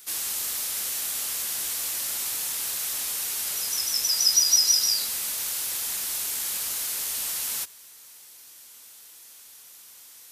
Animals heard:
Yellow-rumped Warbler